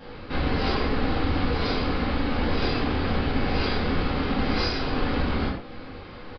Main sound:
slide rail